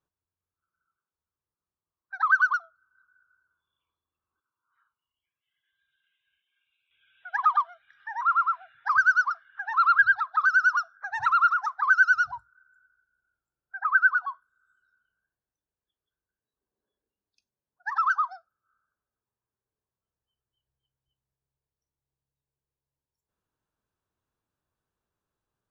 Common Loon. MacDonald Lake, Pierre Grey's Provincial Park, Alberta, Canada. Zoom F8n, Wildtronics Parabolic microphone. Mono. Recorded July 8, 2021